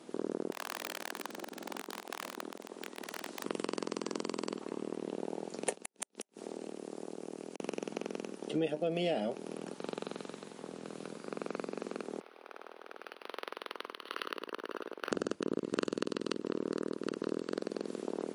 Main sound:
cat meow